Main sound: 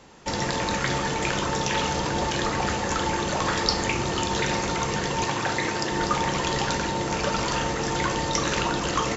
pump